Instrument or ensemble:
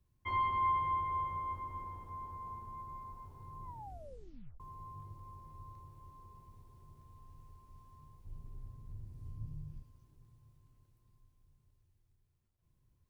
grand piano